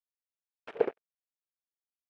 Shell Casing 3
Various Gun effects I created using:
different Snare drums and floor toms
Light Switch for trigger click
throwing coins into a bowl recorded with a contact mic for shell casings
casing, shell